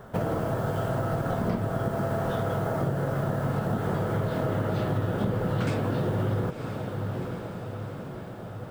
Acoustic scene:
elevator